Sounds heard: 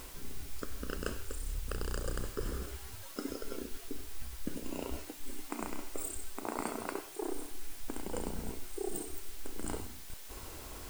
purr, cat, domestic animals and pets, animal